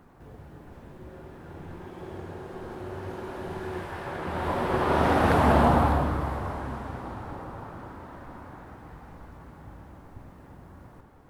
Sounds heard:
car passing by, engine, car, motor vehicle (road), vehicle